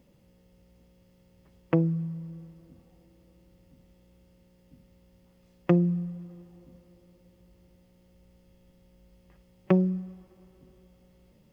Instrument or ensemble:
electric guitar